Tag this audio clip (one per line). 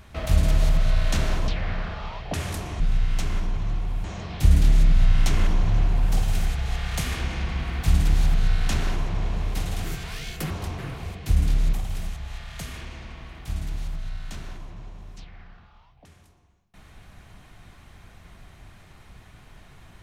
Action
Horror
Scary
Scream
Sub